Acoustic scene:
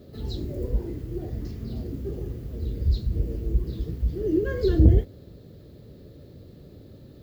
park